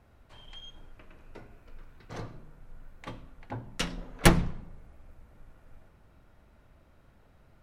Metal push door open
This is a industrial sized metal door opening then closing.